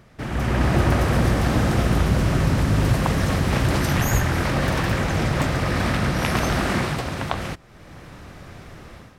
auto truck jeep onboard driving rough terrain dirt rock various speeds slow to stop and pull up MS
auto, dirt, jeep, onboard, pull, rock, rough, stop, terrain, truck, up